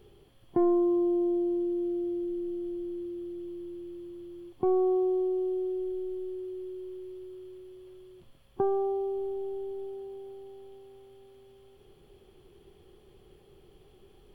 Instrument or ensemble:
electric guitar